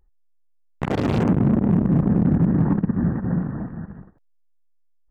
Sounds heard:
boom, explosion